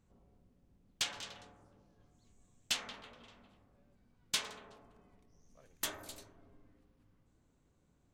OWI Hitting metal (Bullets V2)
Tiny batteries falling on top of a metal plate